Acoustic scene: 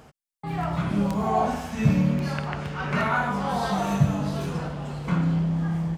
cafe